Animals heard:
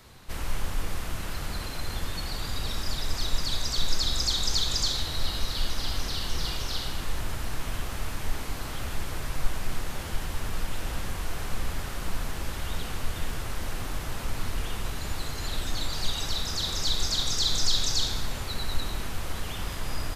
Black-throated Green Warbler, Blackburnian Warbler, Ovenbird, Red-eyed Vireo, Winter Wren